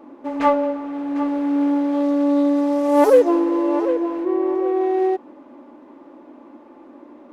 Flute created with Simple Flute from Fluffy Audio a free player for KONTAKT (NI)
flute, kontakt, sample, sound